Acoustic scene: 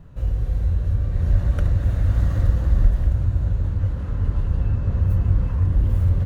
car